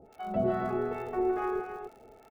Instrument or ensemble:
solo piano